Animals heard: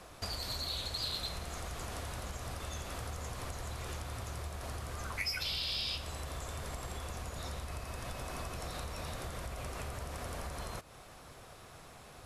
Red-winged Blackbird